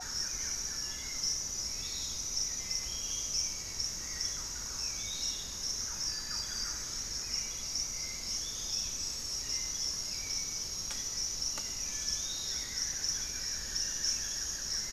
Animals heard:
Buff-throated Woodcreeper, Hauxwell's Thrush, Piratic Flycatcher, Thrush-like Wren, unidentified bird